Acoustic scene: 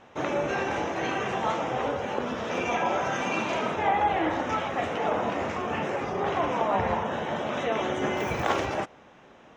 crowded indoor